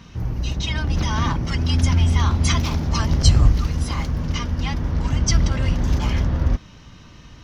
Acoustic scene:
car